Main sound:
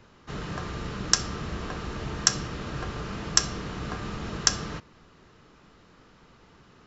valve